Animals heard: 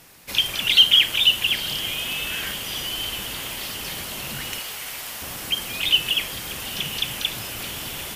Common Bulbul